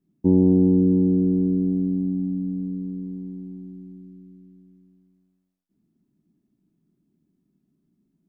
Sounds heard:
bass guitar, guitar, plucked string instrument, musical instrument, music